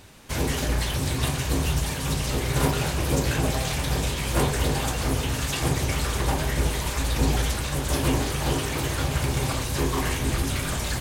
water drain from large metal sink gurgle pipe
drain, from, gurgle, large, metal, pipe, sink, water